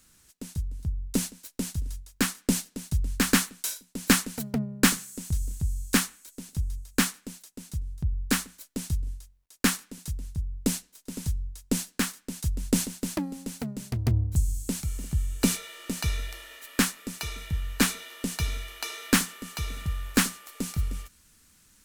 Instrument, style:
drum kit, latin